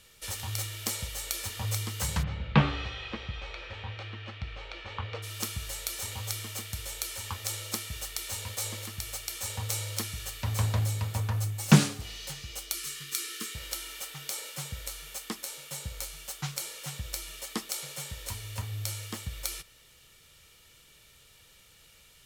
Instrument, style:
drum kit, afrocuban